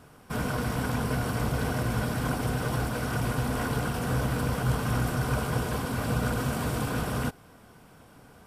water fill
some familiar household laundry sounds. mono recording. concrete/basement room. washer filling with water (loop).